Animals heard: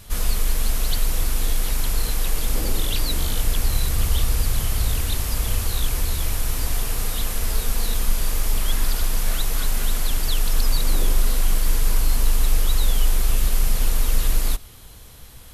Erckel's Francolin, Eurasian Skylark